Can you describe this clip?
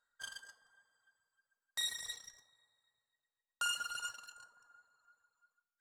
electronic bells
synthesized bells no resonance
electronic, high-pitch